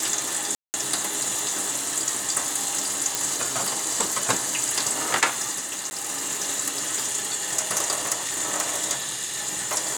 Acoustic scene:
kitchen